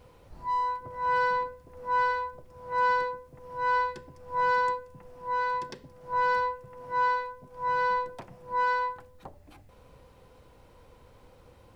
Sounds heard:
organ, keyboard (musical), musical instrument, music